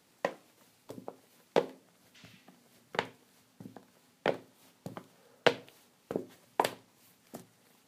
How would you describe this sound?
Pasos en madera
By, Steps, Wooden